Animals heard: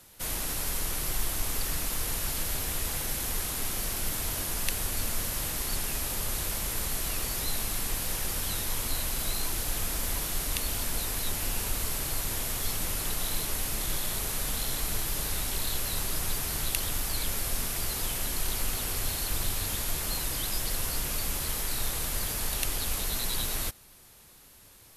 Eurasian Skylark, Hawaii Amakihi